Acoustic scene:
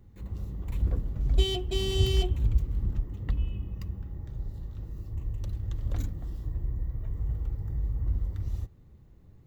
car